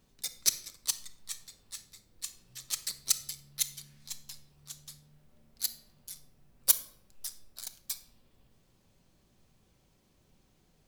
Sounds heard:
scissors, domestic sounds and home sounds